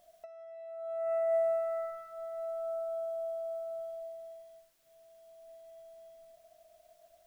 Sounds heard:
keyboard (musical), musical instrument, music